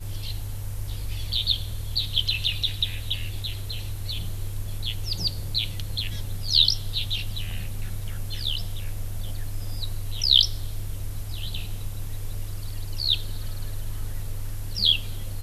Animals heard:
Eurasian Skylark, Hawaii Amakihi